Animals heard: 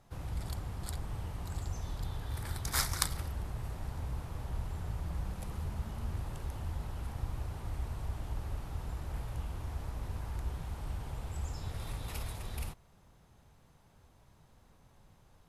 Black-capped Chickadee